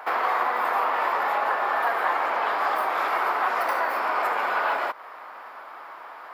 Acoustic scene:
crowded indoor